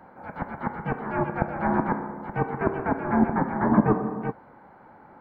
A strange rhythmic sound. I have not saved any presets or made any records. I do not remember how the sound was created. I think it was most likely made in Ableton Live.
This pack contains various similar sounds created during the same session.
rhythmic, synthetic, delay, echo, synthesized, strange